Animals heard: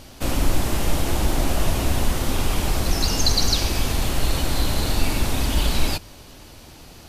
Black-throated Blue Warbler, Chestnut-sided Warbler